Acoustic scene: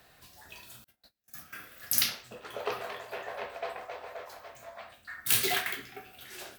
restroom